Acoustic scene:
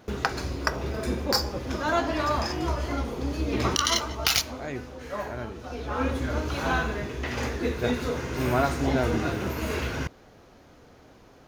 restaurant